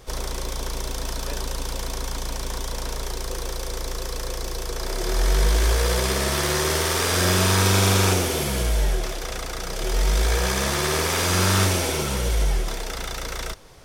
sons cotxe motor fora 2011-10-19
car, field-recording, sound